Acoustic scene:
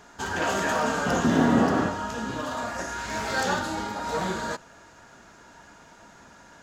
cafe